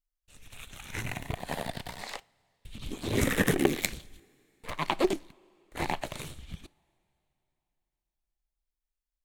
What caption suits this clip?
Balloon-stretches-vocal
The stretching and bending rubber has an oddly vocal quality to it, I think, but could be used in lots of ways. With the high-res, it stretches and pitch shifts well. Recorded with a Rode NT-3 microphone.
vocal, monster, balloon, rubber, plastic, stretching